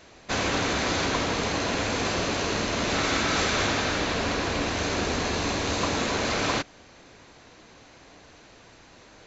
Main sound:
fan